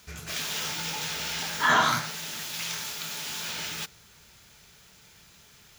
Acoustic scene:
restroom